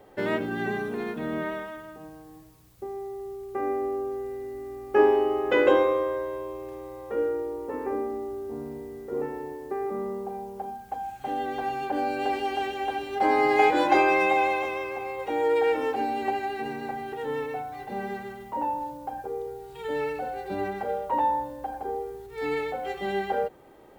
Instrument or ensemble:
accompanied violin